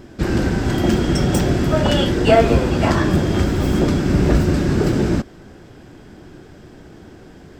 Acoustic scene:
subway